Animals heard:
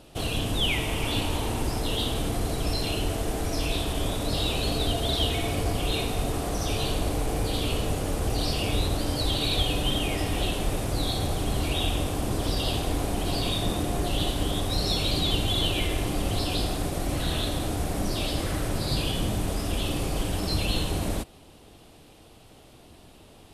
Red-eyed Vireo, Veery